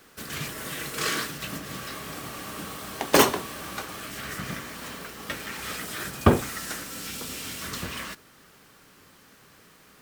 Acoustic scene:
kitchen